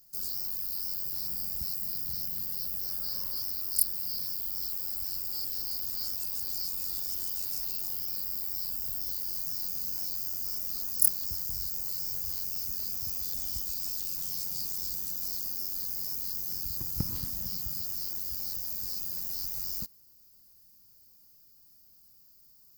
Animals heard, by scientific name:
Decticus verrucivorus